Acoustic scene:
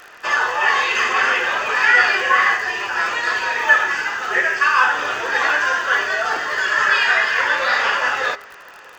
crowded indoor